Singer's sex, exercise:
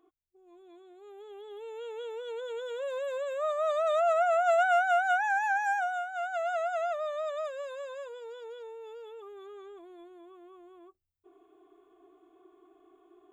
female, scales